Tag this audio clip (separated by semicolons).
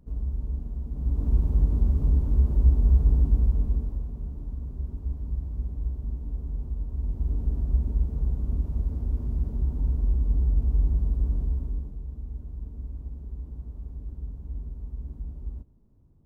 motor; norway